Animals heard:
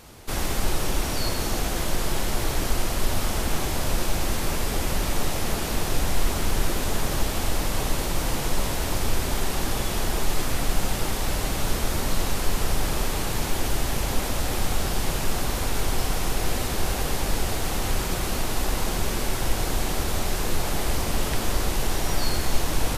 Black-throated Green Warbler